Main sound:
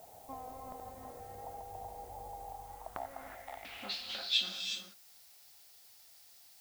mosquito